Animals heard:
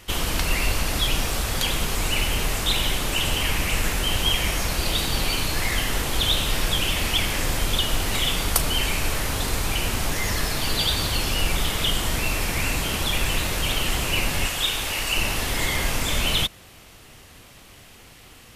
American Robin, Hermit Warbler